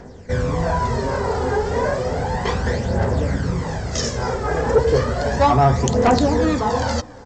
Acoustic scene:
restaurant